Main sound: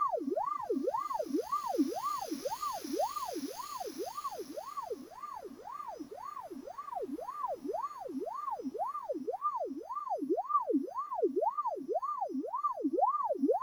mosquito